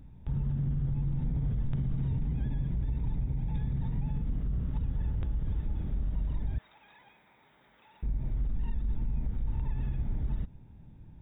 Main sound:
mosquito